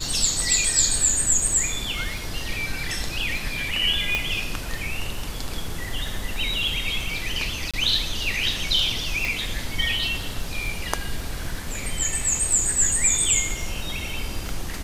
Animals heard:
Black-and-white Warbler, Black-throated Blue Warbler, Black-throated Green Warbler, Ovenbird, Rose-breasted Grosbeak, Scarlet Tanager, Wood Thrush